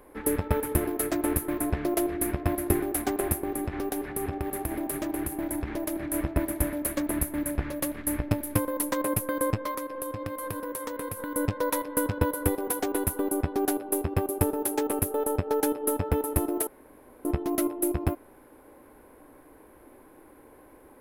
Video Game 7
Electronic music dance track made from individually crafted non sample based synths.
sync, tv, griffin, Video, Danny, Game, producer, loop, electronic, music, free